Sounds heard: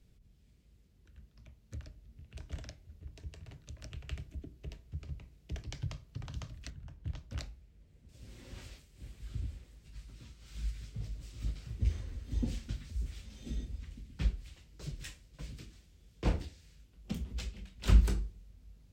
footsteps, keyboard typing, window open close